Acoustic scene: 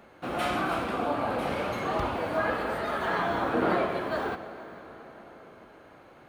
crowded indoor